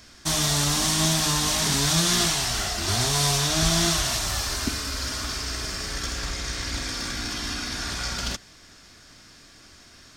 Tree Chainsawed Drops
iPhone 6S mono-recording of a tree being chainsawed, around 3:00 it drops
machinery, industrial, industry, sawing, falls, aggressive, smack, crash, nature, tree, noise, sawed, chainsaw, machine, falling, chainsawed, field-recording, drops